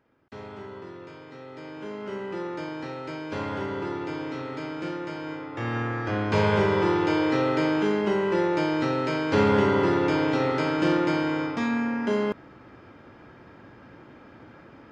A loop I made and decided to post it. This is just the loop version. This loop was hand made (no library loops) on a program called Mixcraft.
awesomeness, cinematic, cool, loop